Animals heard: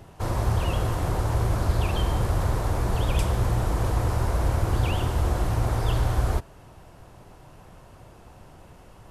Red-eyed Vireo